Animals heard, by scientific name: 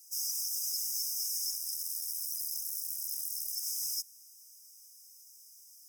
Conocephalus fuscus